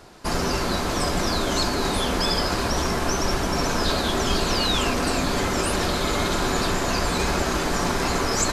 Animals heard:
Rufous-collared Sparrow